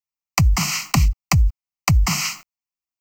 80 BPM Dubstep Drum Loop
A Slower Drum Beat I Made In Fl Studio 12,
Kick, Snare, BPM, Drums, Drum, Loop, 80